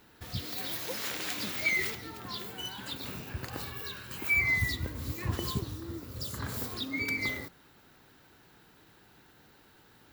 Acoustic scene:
residential area